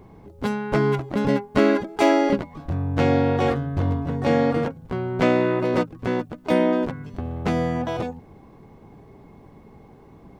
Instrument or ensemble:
acoustic guitar